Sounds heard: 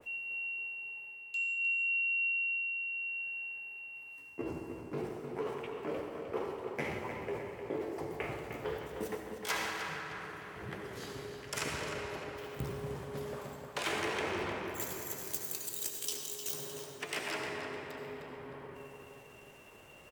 door open close, footsteps, keychain, phone ringing